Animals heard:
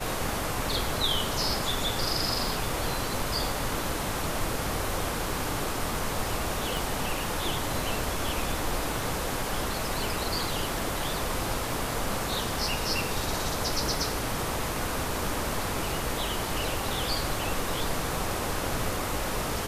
Dusky Flycatcher, Fox Sparrow, Western Tanager